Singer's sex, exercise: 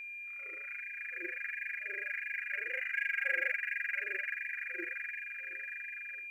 male, arpeggios